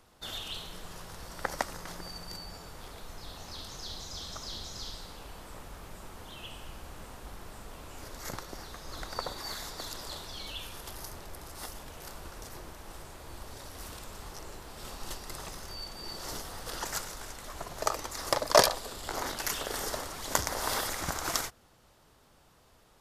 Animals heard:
Black-throated Green Warbler, Ovenbird, Red-eyed Vireo